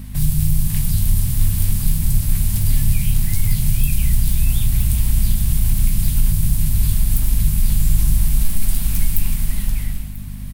Rain Birds 3
Medium rain on grass and tiles, Birds (Wood Pigeon, Blackbird, Swallow), recorded on a porch on a garden.
swallow, birds, rain, pigeon, blackbird